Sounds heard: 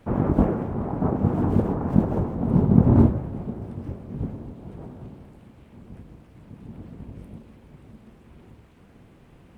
thunder, thunderstorm